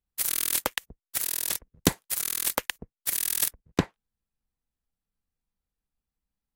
Abstract Percussion Loop made from field recorded found sounds